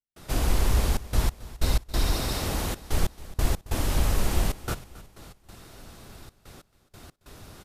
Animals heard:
American Crow, Pine Warbler